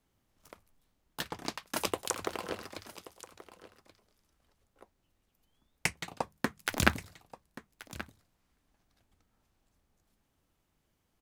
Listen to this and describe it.
Stones hit, rolled and scratched. Recorded with a Sony PCM-D50.
[NB: earlier commentary as "pan oscillation" was a mistake]